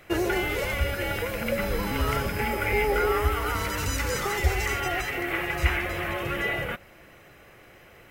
short wave radio noise
Radio noise on short wave. compilation of sounds